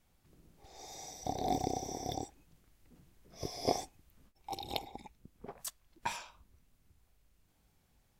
Slurp Sup Sip
Me and my friend sipping and "ah"ing.
Recorded with Zoom H2. Edited with Audacity.
humidify, dink, sip, water, tea, drinking, wine, liquid, sipping, juice